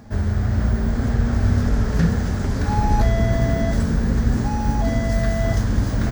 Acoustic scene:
bus